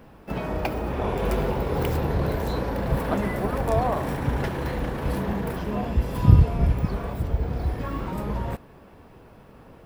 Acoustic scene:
street